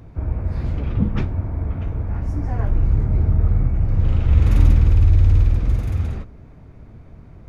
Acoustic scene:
bus